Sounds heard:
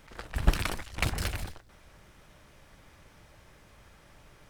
crumpling and crinkling